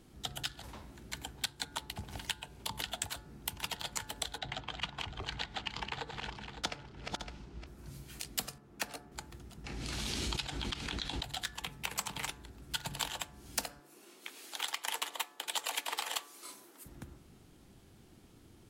Several Typing Sounds.
Recorded with iPhone SE 2nd Gen